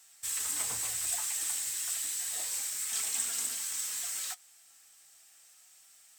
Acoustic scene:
kitchen